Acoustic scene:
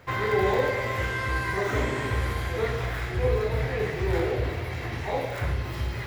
crowded indoor